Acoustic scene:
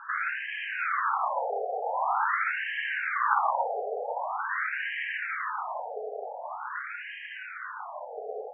street